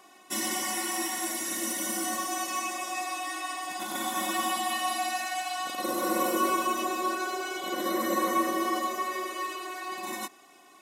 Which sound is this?
san56lg6
Minor third,just interval with granular time stretch
timestretch, santoor, granular